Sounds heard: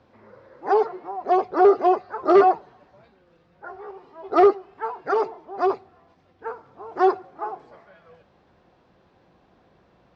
dog, domestic animals and pets, animal